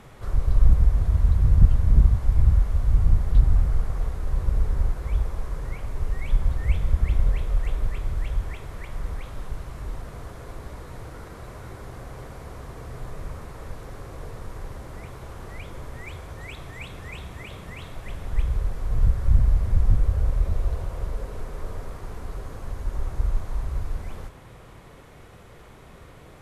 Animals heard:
Northern Cardinal, Red-winged Blackbird